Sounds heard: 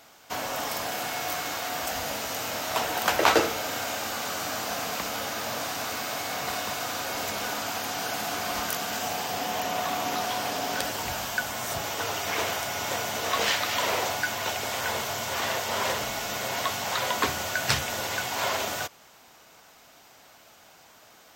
phone ringing, vacuum cleaner